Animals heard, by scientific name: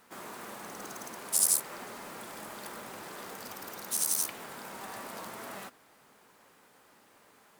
Chorthippus jacobsi